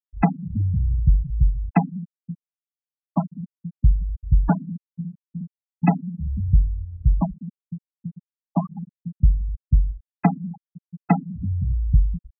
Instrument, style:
drum kit, rock